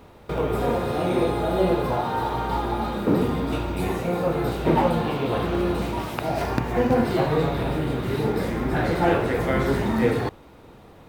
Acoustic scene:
cafe